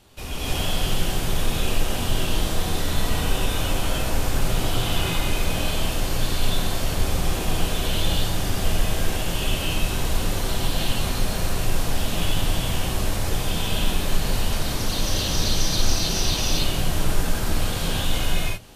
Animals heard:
Eastern Wood pewee, Ovenbird, Red-eyed Vireo, Wood Thrush